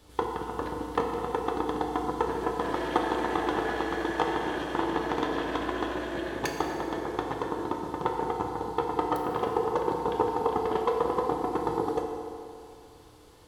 Coffee Percolating Figuried
Was making some coffee this morning and decided to just shoot some audio of it with my tascam and shotgun mic. Enjoy :)